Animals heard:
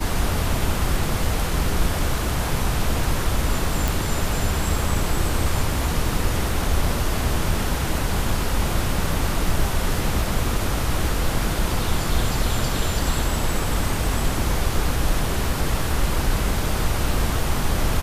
Golden-crowned Kinglet, Ovenbird